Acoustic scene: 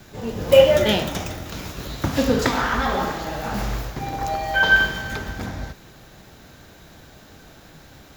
elevator